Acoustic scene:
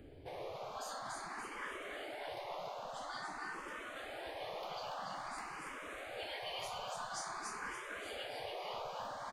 subway